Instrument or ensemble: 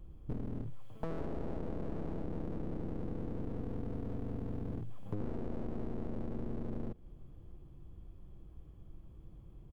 electric guitar